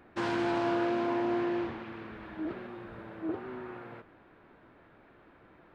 Car race, Nordschleife, VLN, several cars passing by, tyre squeal 02
Several race cars passing by at a VLN race at the Nordschleife, Germany
Recorded with a Zoom H1 (internal mics)
by, Car, cars, Nordschleife, passing, race, several, squeal, tyre, VLN